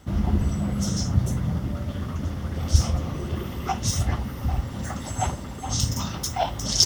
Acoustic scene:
bus